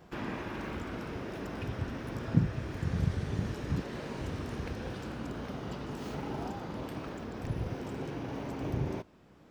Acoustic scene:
street